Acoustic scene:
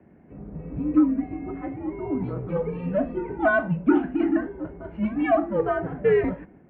cafe